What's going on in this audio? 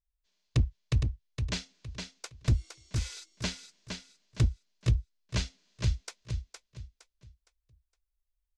beat with snare 4 4 125bpm blobby type kick fizzy hats 3456-3467
beat with snare 4 4 125bpm blobby type kick fizzy hats
drum-loop, groovy, quantized, percs, loop, beat, drum, dance